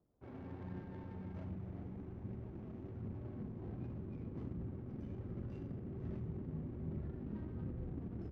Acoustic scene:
cafe